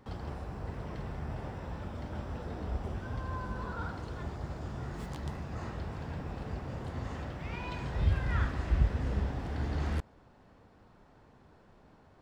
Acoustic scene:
residential area